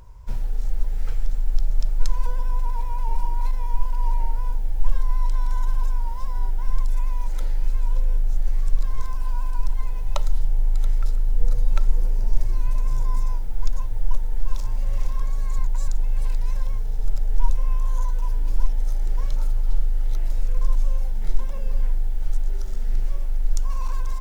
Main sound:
mosquito